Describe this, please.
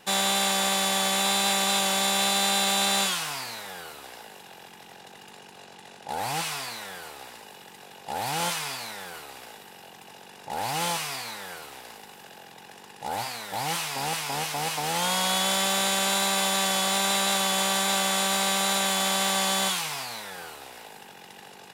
Chainsaw - Idle with Revs
Pull starting a chainsaw, followed by 10 seconds of idling, and then one short rev, one long rev, three short, small revs, and one final rev.